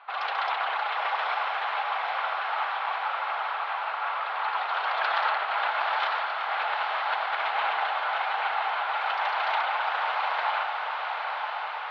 Old Car
vehículo a motor antiguo
Car, Drive, Road, Street, Transport, Vehicle